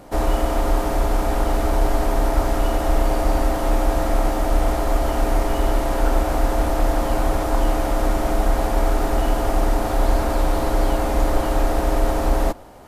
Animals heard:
Common Yellowthroat